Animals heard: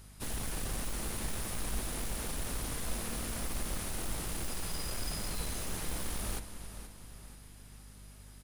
Black-throated Green Warbler